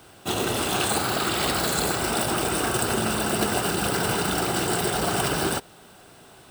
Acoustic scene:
park